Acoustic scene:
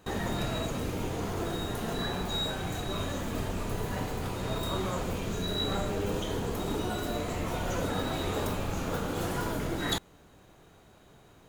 subway station